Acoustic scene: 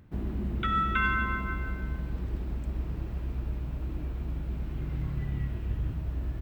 car